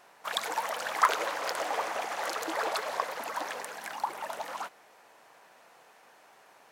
A stereo field-recording of gently lapping waves on a mixed sand / stone seashore. Zoom H2 front on-board mics.